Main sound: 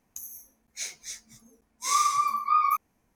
sniff